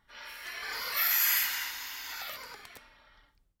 blow cor
blowing into a cor anglais (no reed) and keying up then down